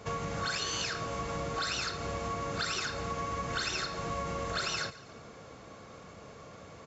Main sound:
slide rail